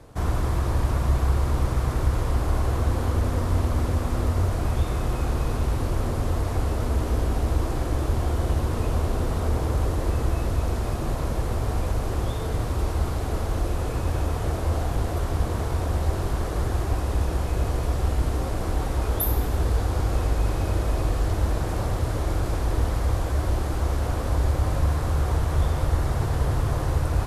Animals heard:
Northern Cardinal, Tufted Titmouse